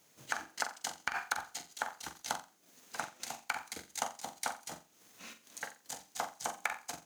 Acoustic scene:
kitchen